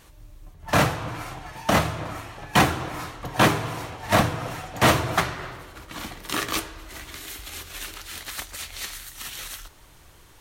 Cleaning my hands with paper